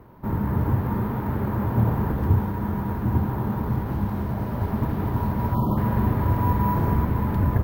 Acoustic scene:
car